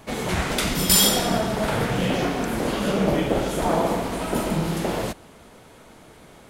10092014 boczów polmax restaurant
Fieldrecording made during field pilot reseach (Moving modernization
project conducted in the Department of Ethnology and Cultural
Anthropology at Adam Mickiewicz University in Poznan by Agata Stanisz and Waldemar Kuligowski). Ambience of the Polmax restaurant on the Polmax gas station in Boczów located near of the national road no. 92. Recordist: Michał Orlik, editor: Agata Stanisz.
bocz, fieldrecording, gas-station, music, noise, people, poland, restaurant, road, w